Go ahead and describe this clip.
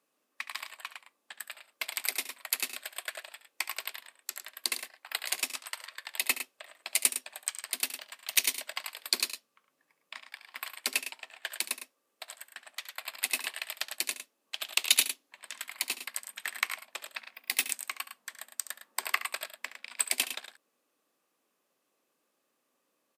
Few (realistic) clicks on a keyboard. Go ahead and do whatever you want with this.
key, keyboard, typing, type, computer, click, keys